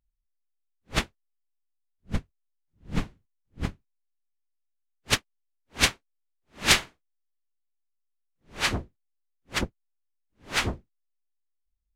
Swooshes, Swishes and Whooshes
A collection of swooshes, whooshes and swipes I generated for a medical explainer video. Most are paned center. Enjoy!
gamesound, luft, motion, sfx, sound-design, swash, swish, swoosh, swosh, text, whoosh, woosh